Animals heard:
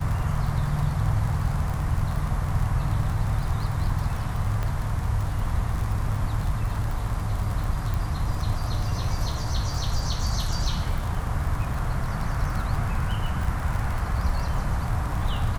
Baltimore Oriole, Ovenbird